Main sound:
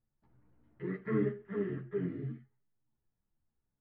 throat clearing